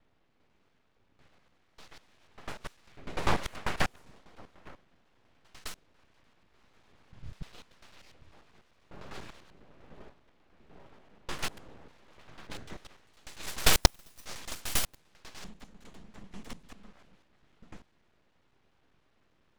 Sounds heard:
door open close, keyboard typing, keychain, light switch, wardrobe drawer open close